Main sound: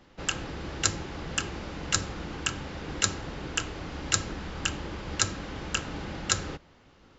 valve